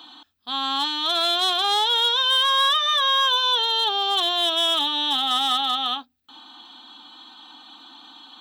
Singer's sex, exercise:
female, scales